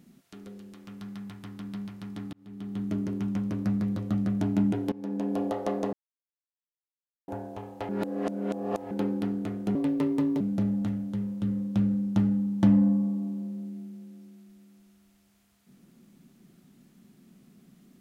bendir accelerating
Accelerating from low and slow to fast and high and back to low and slow. Recorded with Zoom H2n and Sennheiser mic. No editing, no added effects. Might be useful as an fx.
Might be useful as a filler.
The money will help to maintain the website:
percussion, rhythm